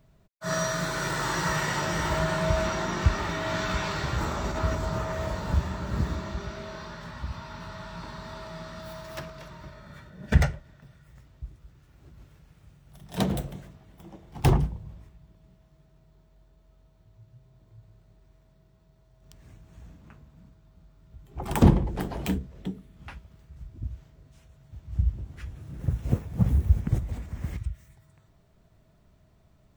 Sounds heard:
door open close, footsteps, vacuum cleaner, window open close